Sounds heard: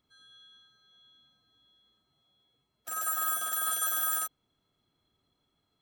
telephone, alarm